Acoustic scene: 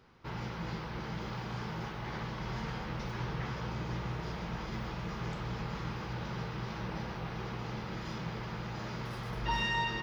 elevator